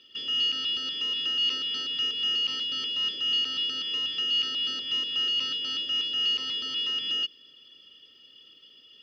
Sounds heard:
alarm